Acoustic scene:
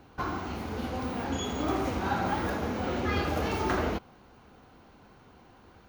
crowded indoor